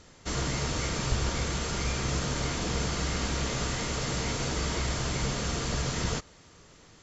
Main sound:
fan